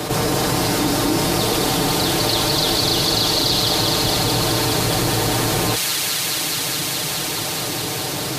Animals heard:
American Goldfinch, Ovenbird